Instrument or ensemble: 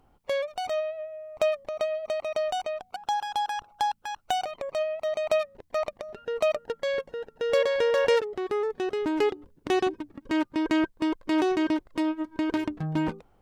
acoustic guitar